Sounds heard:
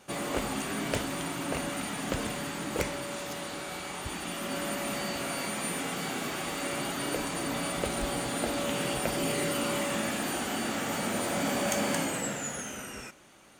footsteps, vacuum cleaner